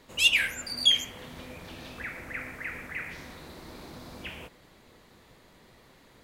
Bird singing close in city garden
Bird singing recorded on the balcony close to the singing bird. Some city sounds in the background.
loud, summer, urban, close, bird, sing, city, dogs